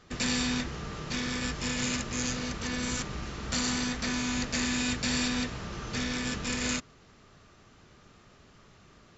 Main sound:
slide rail